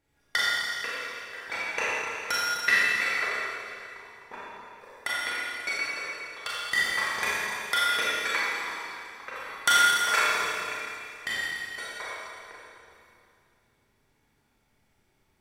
bottles clinking
six bottles (wine, liquor, olive oil) of varying levels of fullness clinking together in a ceramic pot. great for milk bottles.
clinking, bottles